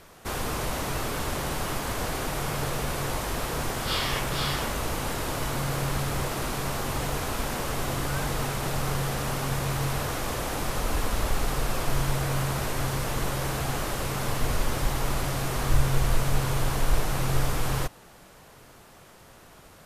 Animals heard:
Steller's Jay